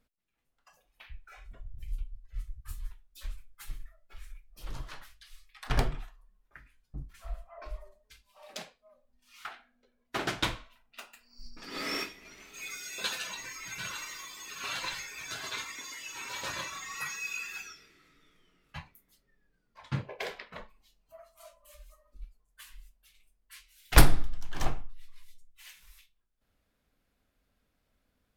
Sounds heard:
door open close, footsteps, vacuum cleaner, window open close